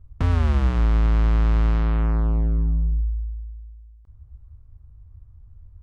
Jungle Bass Hit A0
Jungle Bass [Instrument]
Bass, Instrument, Jungle